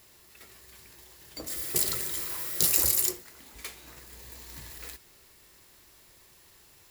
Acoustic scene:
kitchen